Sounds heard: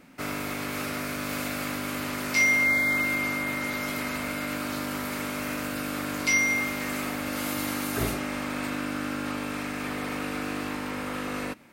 coffee machine, phone ringing, running water